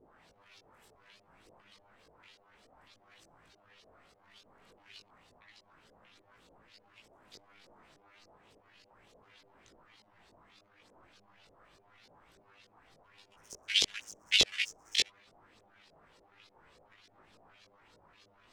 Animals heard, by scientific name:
Omocestus antigai